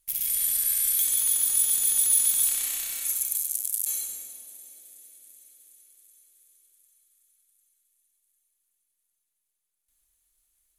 Keys fx1
Effected keys sound
clefs, fx, keys, stretch